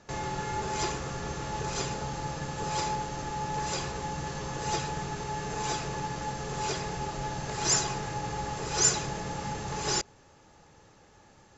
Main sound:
slide rail